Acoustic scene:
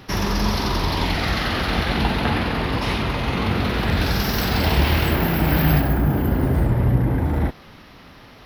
street